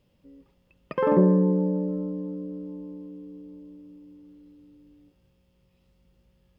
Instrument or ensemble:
electric guitar